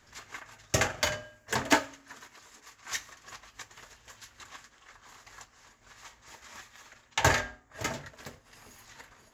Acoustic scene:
kitchen